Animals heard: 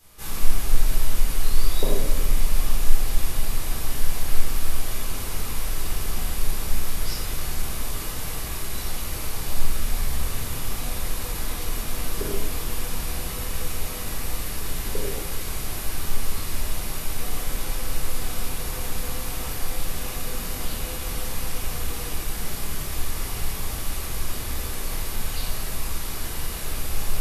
Hawaii Amakihi, House Finch